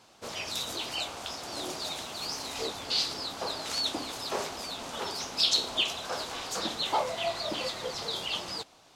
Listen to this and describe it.
Thailand rural village among bamboo huts nearby birds, occasional bg vehicle
birds, field-recording, rural, Thailand, village